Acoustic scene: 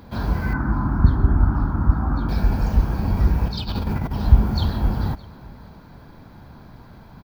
park